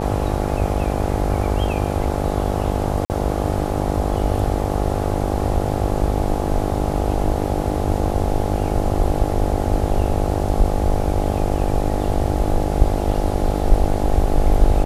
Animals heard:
Baltimore Oriole